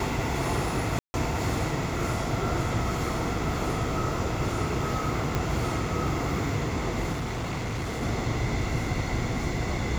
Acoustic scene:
subway